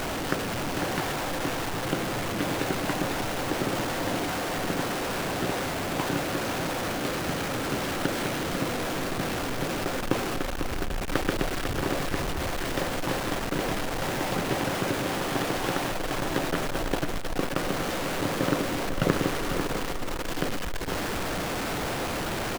New year fireworks
explosion, firework